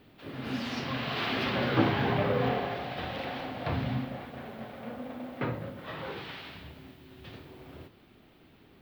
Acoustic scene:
elevator